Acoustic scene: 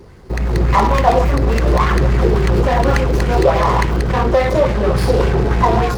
subway